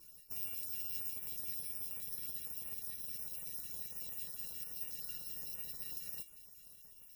Unedited field recordings of a light aircraft flying overhead in clear and calm conditions, evocative of summer days. Recorded using the video function of my Panasonic Lumix camera and extracted with AoA Audio Extractor.